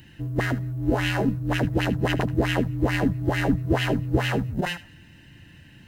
sound of my yamaha CS40M analogue